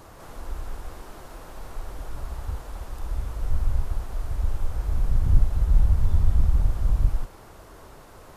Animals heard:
Mountain Chickadee